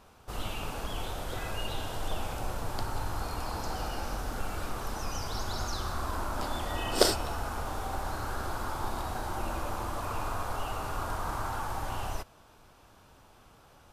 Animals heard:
American Robin, Black-throated Blue Warbler, Chestnut-sided Warbler, Eastern Wood pewee, Scarlet Tanager, Wood Thrush